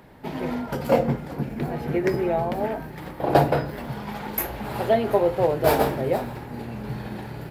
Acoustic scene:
cafe